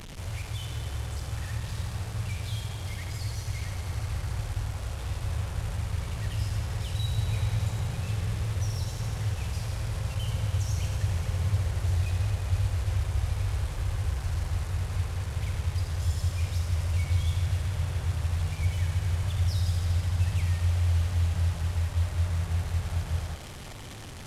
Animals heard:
Gray Catbird